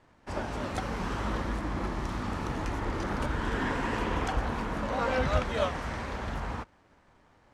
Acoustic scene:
street